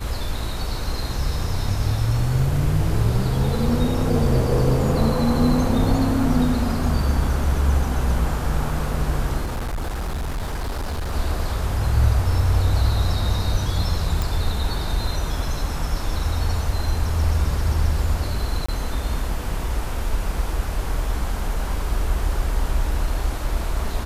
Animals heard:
Ovenbird, Winter Wren